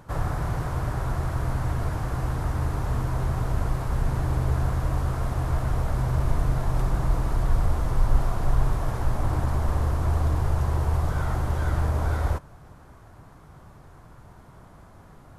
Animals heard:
American Crow